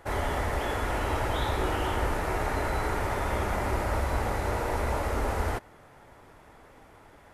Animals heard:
Scarlet Tanager